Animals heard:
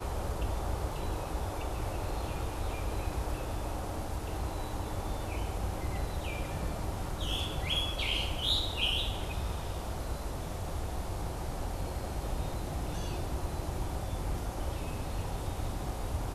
Baltimore Oriole, Gray Catbird, Scarlet Tanager